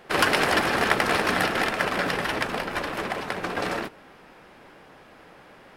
Rain Hitting Window [1]
Rain hitting the window.
(I’m a student and would love to upgrade my audio gear, so if you like/download any of my audio then that would be greatly appreciated! No worries if not).
Looking for more audio?
field-recording, weather, nature, rain, rain-hitting-window, pouring-rain